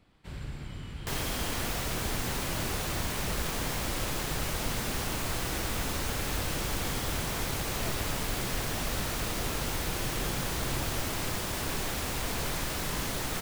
SEA 8 Cambodia, Phnom Penh, City Atmo, Heavy Traffic at Crossroad (binaural)
Heavey traffic at crossroad in Phnom Penh / Cambodia
Whistles of police men, honking, all kinds of vehicles passing,
binaural recording
Date / Time: 2017, Jan. 05 / 18h24m